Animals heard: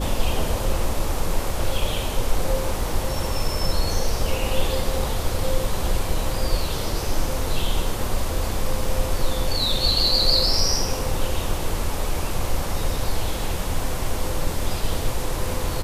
Black-throated Blue Warbler, Black-throated Green Warbler, Red-eyed Vireo